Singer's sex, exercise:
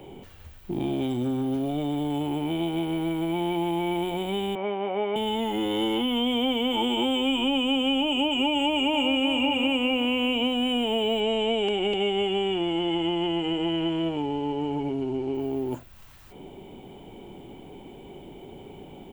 male, scales